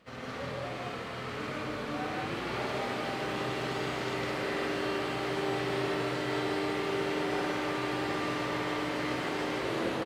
Industrial forklift hydraulics
Recorded on Marantz PMD661 with Rode NTG-2.
The sound of an industrial forklift moving its lifting arm.
building, construction, field-recording, industrial, machine, site